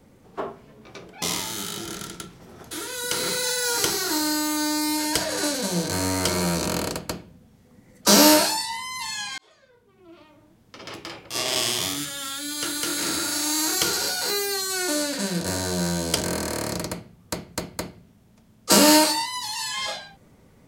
wood door closet cabinet armoir open close creak slow ship hull list
ship, armoir, wood, hull, open, closet, close, cabinet, list